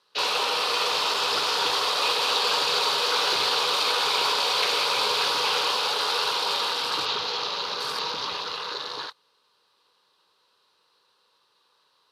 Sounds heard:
sink (filling or washing), water tap and faucet, domestic sounds and home sounds